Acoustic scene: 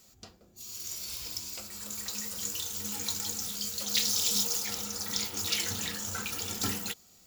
restroom